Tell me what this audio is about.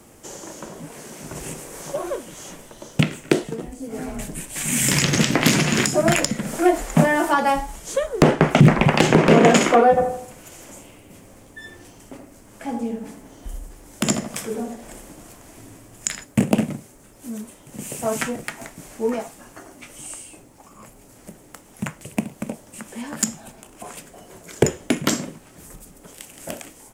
Throw-wooden-toy-blocks
child, sfx, wooden-toy-blocks